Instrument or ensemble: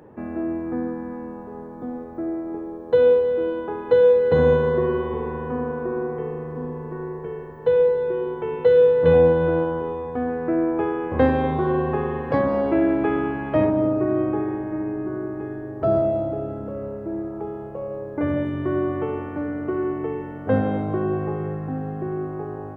solo piano